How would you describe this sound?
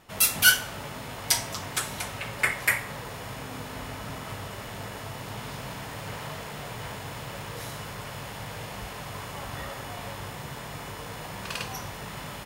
Birds Atmosphere Thailand 2012
thailand, ambience, birds, atmosphere